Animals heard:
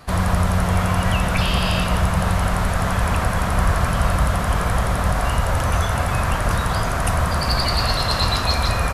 Red-winged Blackbird